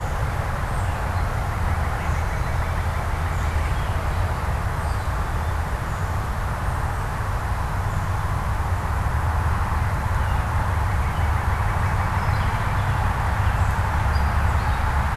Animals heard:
Northern Cardinal